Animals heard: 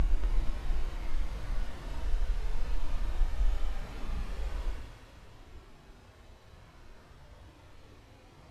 White-crowned Sparrow